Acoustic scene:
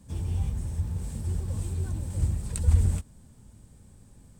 car